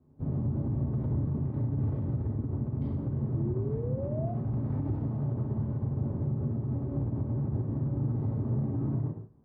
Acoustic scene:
car